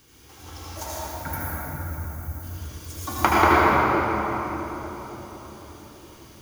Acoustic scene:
kitchen